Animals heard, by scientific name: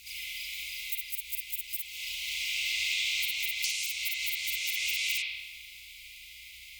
Sepiana sepium